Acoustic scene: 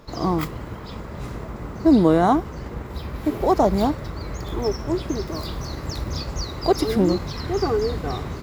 park